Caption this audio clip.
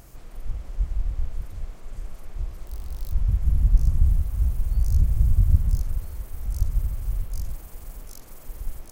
Meadow Alps
Recorded in the French Alps on Zoom H2. Features Grasshoppers and birds.
field-recording, grasshoppers, nature, outdoor, zoom-h2